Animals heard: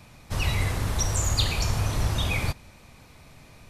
Gray Catbird